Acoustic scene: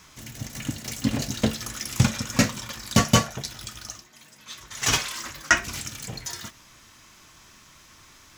kitchen